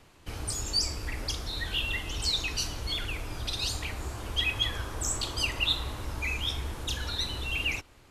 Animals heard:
Eastern Towhee, Gray Catbird